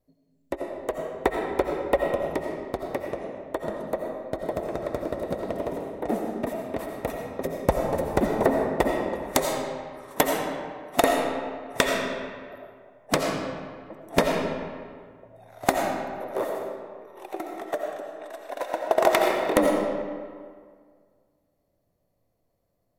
Baloon DIY Drum
Simple diy drum that I made using a baloon (:
Baloon, Drum, Drum-Kit, h5, Zoom, DIY, Drums